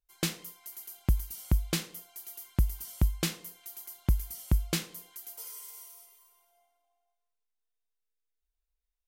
Odd-Time clip 140BPM
140, electronic-music, strings, BPM, odd-time-signature, snickerdoodle